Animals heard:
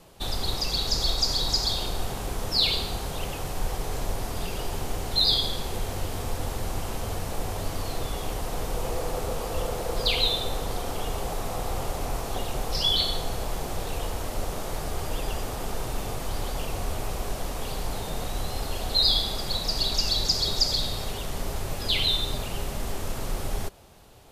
Blue-headed Vireo, Eastern Wood pewee, Ovenbird, Red-eyed Vireo